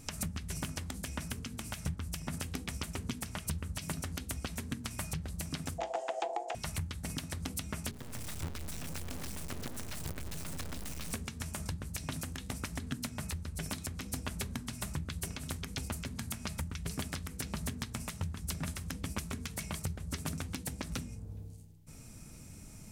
Tribal Drum Pattern 2
A "tribal" style drum track that could be used for games/film/remixes/etc.
GEAR: Tama kit and various percussion instruments.
TEMPO: 110 BPM (tracked to a click, but not pushed to the grid)
TIME SIGNATURE: 3/4